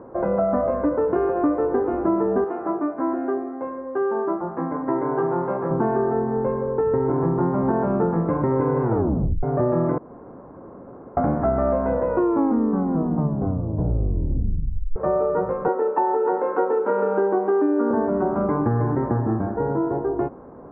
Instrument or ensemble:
solo piano